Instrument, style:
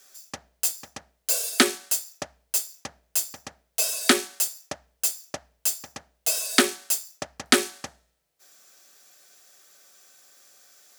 drum kit, funk